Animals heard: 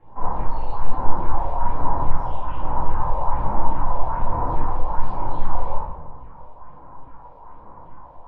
Red-eyed Vireo